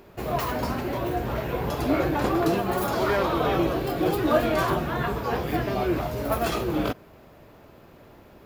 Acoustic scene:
restaurant